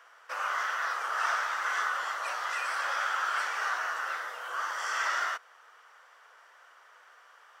Crows and Rooks 4
Rook and Crow call under the nesting area of many Rooks
bird, birds, birdsong, crow, crows, field-recording, forest, magpie, nature, rooks, spring